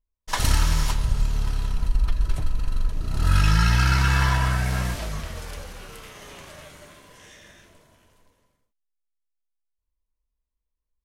Car Engine Starting.
starting, start, car, motor, engine, ignition, vehicle, drive, automobile